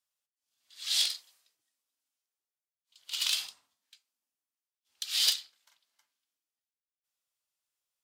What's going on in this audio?
Quickly opening and closing curtains.
opening, close, curtains, open, quick, closing